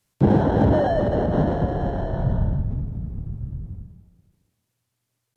sound made from my yamaha psr